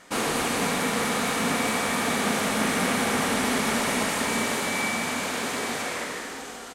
A hand dryer in a restroom, somewhere in GB. Microphone is moving while recording making a chorusing effect.